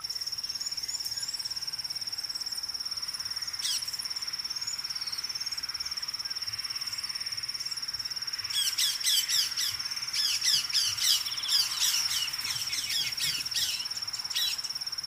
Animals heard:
Red-cheeked Cordonbleu, White-rumped Shrike